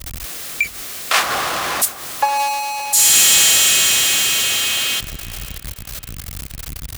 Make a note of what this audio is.
808 drum kit emulation
Analog, Drum, Kit